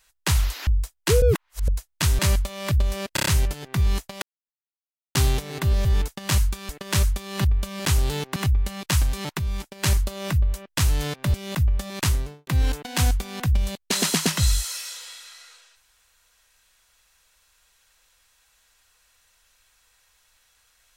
Intro theme for Jace Atkins.
Intro, funny, heroic, silly, superhero, theme